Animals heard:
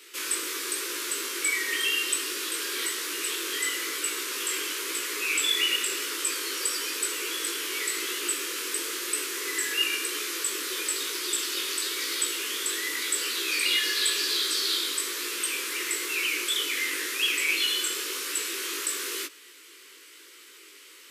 Black-throated Blue Warbler, Eastern Wood pewee, Ovenbird, Rose-breasted Grosbeak, Unknown Mammal, Wood Thrush